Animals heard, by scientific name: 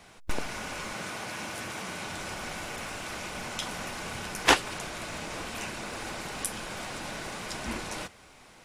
Gryllotalpa gryllotalpa